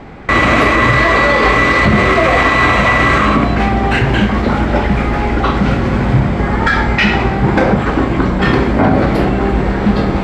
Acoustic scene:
cafe